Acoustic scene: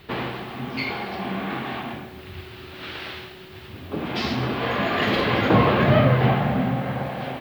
elevator